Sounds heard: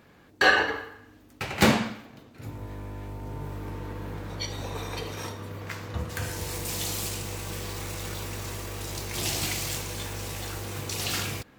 cutlery dishes, microwave, running water